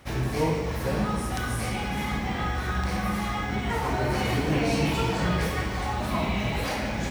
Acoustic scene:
cafe